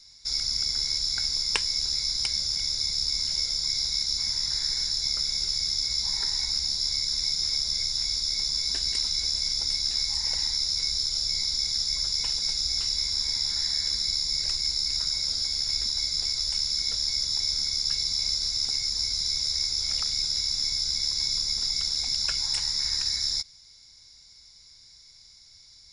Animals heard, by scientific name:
Boana albopunctata